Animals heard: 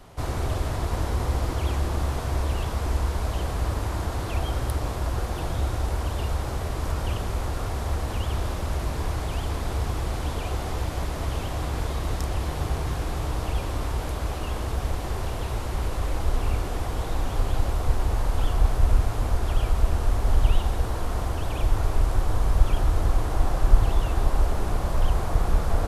Red-eyed Vireo